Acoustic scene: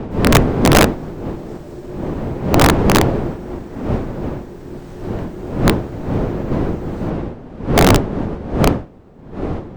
elevator